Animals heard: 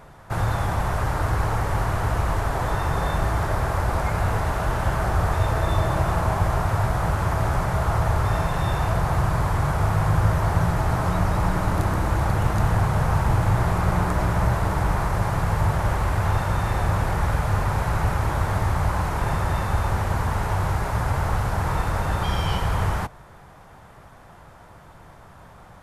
Blue Jay